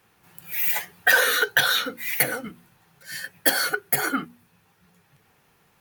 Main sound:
cough